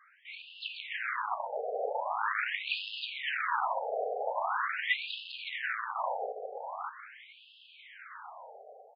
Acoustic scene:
park